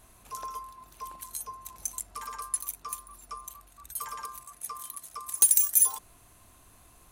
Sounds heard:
keychain, phone ringing